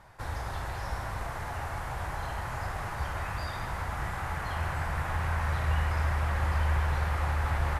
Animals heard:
Gray Catbird